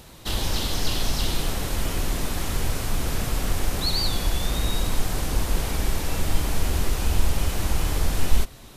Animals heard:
Eastern Wood pewee, Ovenbird